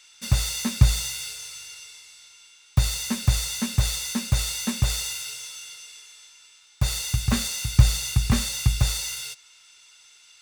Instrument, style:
drum kit, rock